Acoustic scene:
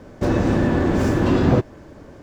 bus